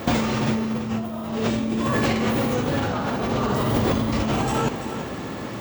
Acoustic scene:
crowded indoor